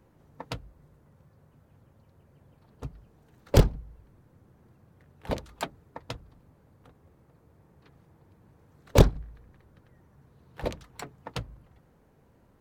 Clip featuring a Mercedes-Benz 190E-16V trunk being opened and closed. Recorded with a Rode NTG2 outside the door by about 1 foot.
benz, car, door, dynamometer, dyno, engine, mercedes, slam, vehicle, vroom